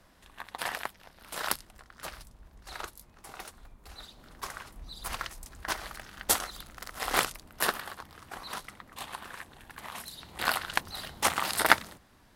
Walking on gravel
Recorded with ZOOM H1. Walking on the gravel on my parking lot. Birds can be heard in the background.
stones, walking, birds, gravel, ambient, shoes, field-recording